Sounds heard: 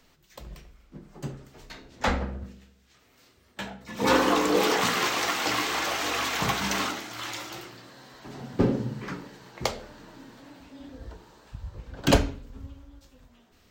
door open close, toilet flushing